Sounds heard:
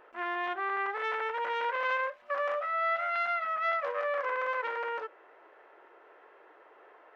trumpet, brass instrument, musical instrument, music